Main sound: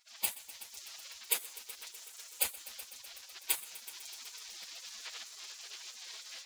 valve